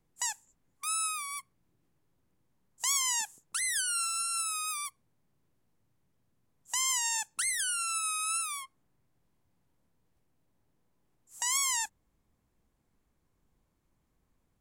squeak-toy-squeeze-sad full01
A rubber squeaky toy being squeezed. It sounds sad, almost as if it's crying. Recorded with a Zoom H4n portable recorder.
cry, crying, sad, squeak, squeaky, squeezy, toy